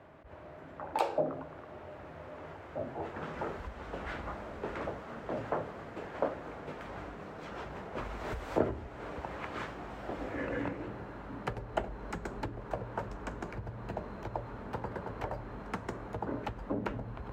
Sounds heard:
footsteps, keyboard typing, light switch